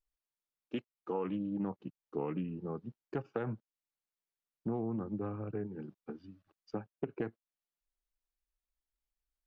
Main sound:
sigh